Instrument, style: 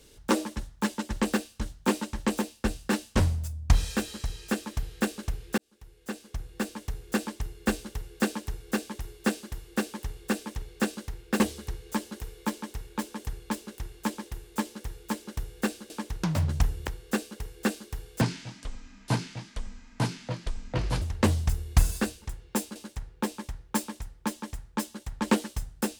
drum kit, country